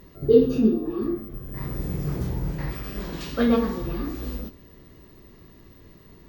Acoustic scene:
elevator